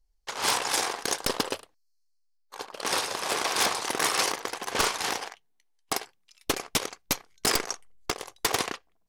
Searching a LEGO box
Searching LEGO bricks in a box.
{"fr":"Fouiller une boîte de LEGO","desc":"Fouiller dans une boîte de LEGO.","tags":"lego briques boite fouiller chercher"}